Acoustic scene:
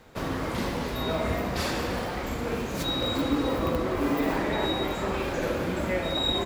subway station